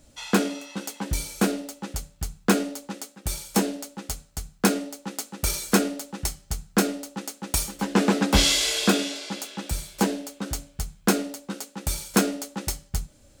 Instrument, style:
drum kit, funk